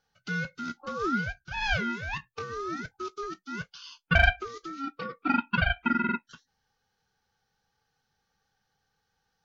Robot sound effects.